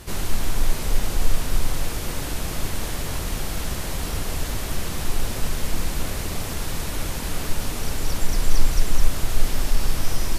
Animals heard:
Black-throated Green Warbler, Blackburnian Warbler